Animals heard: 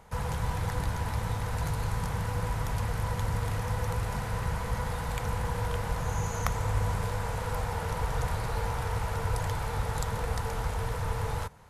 Blue-winged Warbler